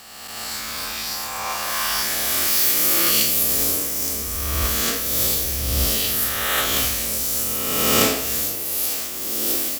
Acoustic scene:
restroom